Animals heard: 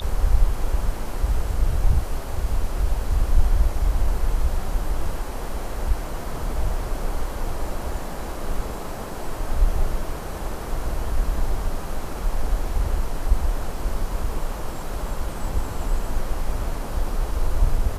Golden-crowned Kinglet